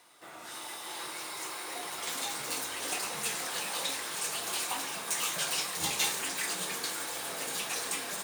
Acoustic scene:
restroom